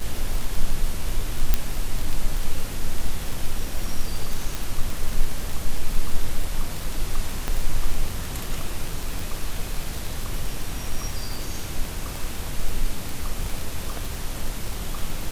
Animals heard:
Black-throated Green Warbler